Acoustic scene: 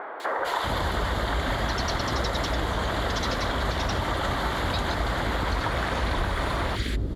park